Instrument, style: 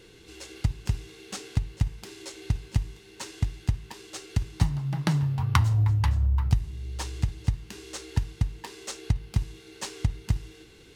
drum kit, latin